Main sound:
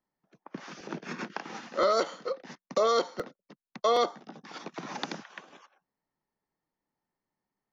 cough